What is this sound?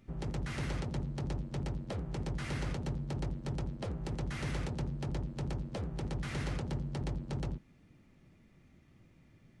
Short industrial/EBM drum loop created in FL 8
drums, ebm, electronic, industrial, loop